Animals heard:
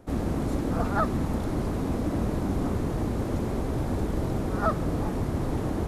Canada Goose